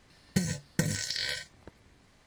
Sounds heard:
fart